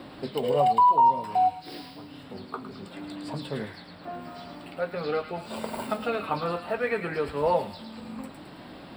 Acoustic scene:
restaurant